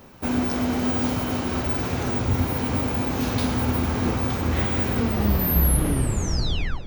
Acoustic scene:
cafe